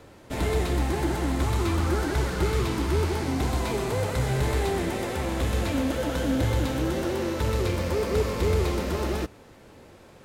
spacejamloop2of3
psychadelic but slightly mellow and spaced-out alien music. Three loops in the key of C, 120 bpm
alien, cool, galaxy, game, loop, mellow, music, pyschadelic, space, video, weird